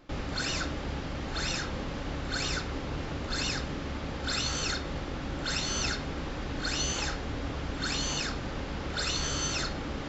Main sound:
slide rail